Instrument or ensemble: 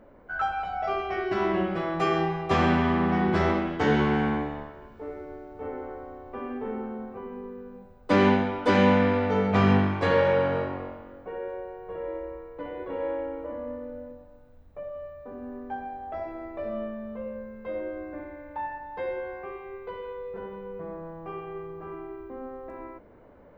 solo piano